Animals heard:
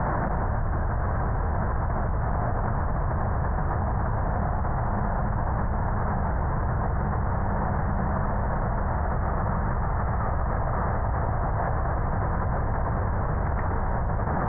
Gray Catbird